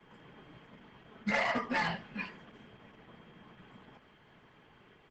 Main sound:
cough